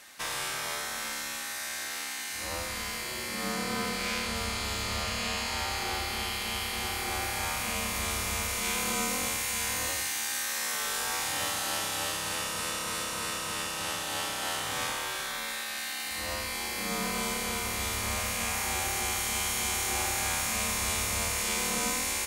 Time Nightmares - 10
Time dilation dilated into concave ambient drone washes.
industrial, ambient, sci-fi, effect, sound, space, synth, digital, ambience, abstract, atonal, spacey, fx, distorted, dark, deep, nightmare, soundeffect, sound-effect, time, sound-design, drone, sfx, future, stretch, atmosphere, horror, pulsating, pulsing, ambiance